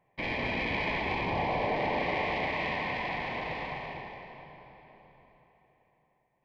A remix of daveincamas' AirHoseDisconnect. I pitched the sound way down and added some reverb.
air, depressurization, hose